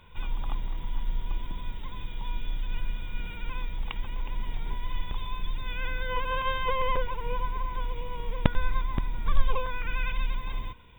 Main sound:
mosquito